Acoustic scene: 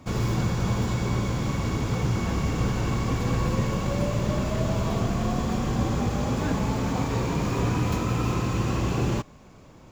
subway